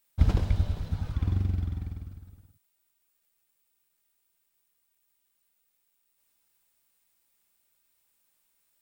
single cylinder moto engine
Pack of sound test signals that was
generated with Audacity